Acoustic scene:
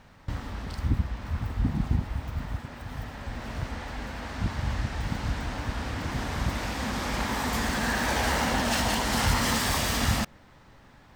street